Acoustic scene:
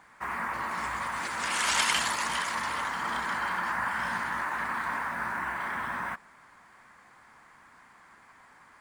street